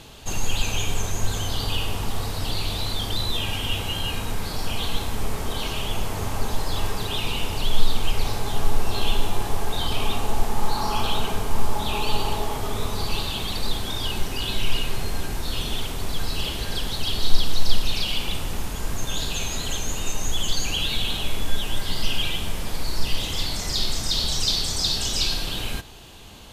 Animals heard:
Black-and-white Warbler, Black-capped Chickadee, Blue Jay, Eastern Wood pewee, Ovenbird, Red-eyed Vireo, Veery